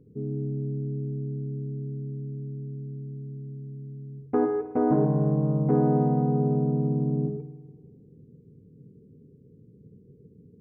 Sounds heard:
piano, keyboard (musical), musical instrument, music